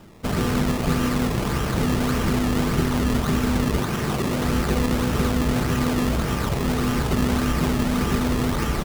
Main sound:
slide rail